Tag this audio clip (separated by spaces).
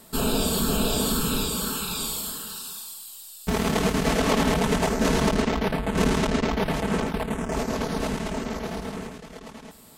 explosion video artillery games war bomb boom game explosive destruction army military